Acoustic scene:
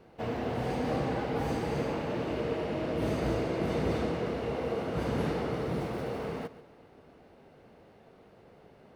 subway station